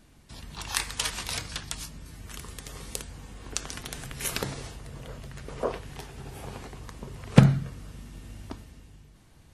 Turning the pages of the book Ezra in the bible (dutch translation) the church has given my father in 1942. A few years later my father lost his religion. I haven't found it yet.
paper, book, turning-pages